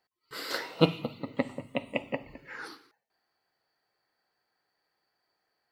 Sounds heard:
laughter, human voice